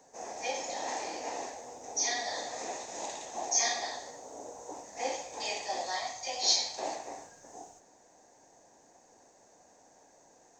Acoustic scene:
subway